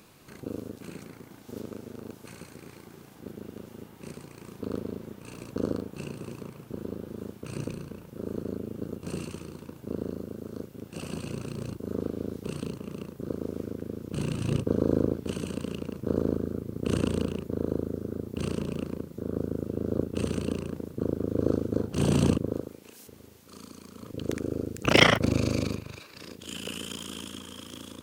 my cat purring
field-recording, purring, cat